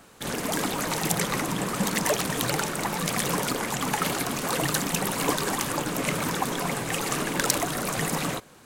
This is a recordings of the water running in a little creek at Wollemi National Park, NSW, Australia. It is a 2 minute sample. Hope you enjoy this one. Fa:z